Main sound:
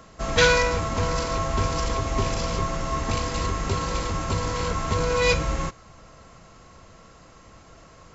slide rail